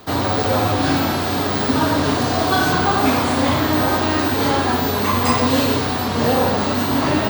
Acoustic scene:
cafe